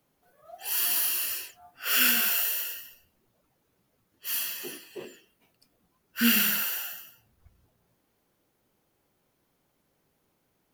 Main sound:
sigh